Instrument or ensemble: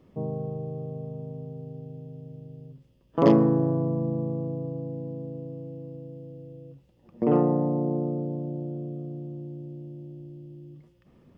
electric guitar